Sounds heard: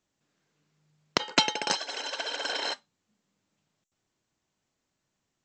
coin (dropping), domestic sounds and home sounds